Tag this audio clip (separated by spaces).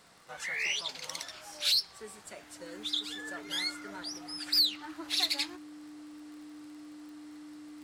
Exotic singing Superb Starling bird